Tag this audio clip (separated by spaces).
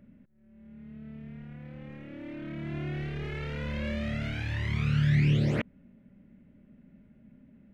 axe distortion fuzz guitar phase phasing reverse sweep